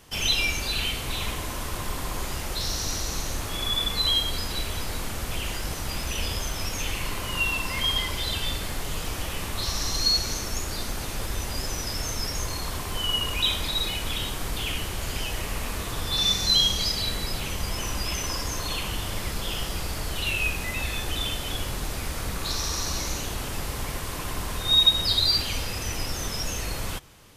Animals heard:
Hermit Thrush, Hermit Warbler, Western Tanager